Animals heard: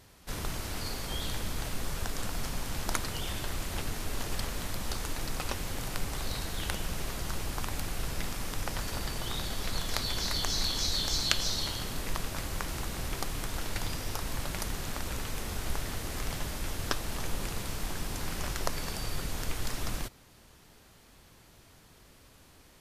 Black-throated Green Warbler, Blue-headed Vireo, Ovenbird